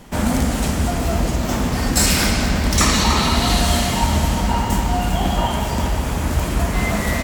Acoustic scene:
subway station